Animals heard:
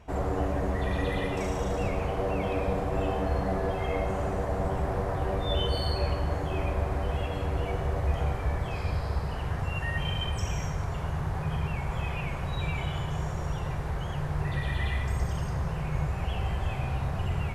American Robin, Wood Thrush